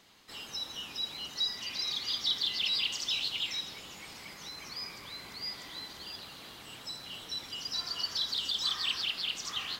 Dawn Chorus Scotland
A recording of the dawn chorus on an Olympus LS-5 digital audio recorder. Recording made on a small camp site in Arrochar Argyll 01/05/13.
birdsong, dawn-chorus, scotland